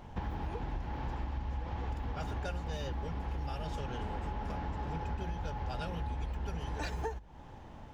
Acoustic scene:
car